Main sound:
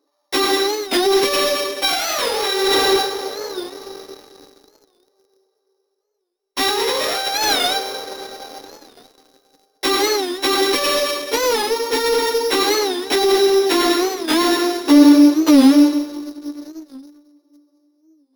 violin